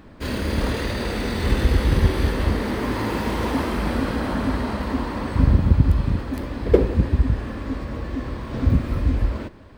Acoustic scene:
street